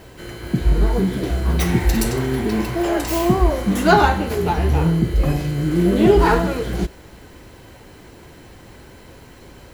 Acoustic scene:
restaurant